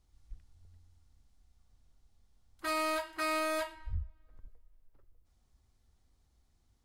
air horn close and loud
up close air horn of truck
loud, truckair-horn, close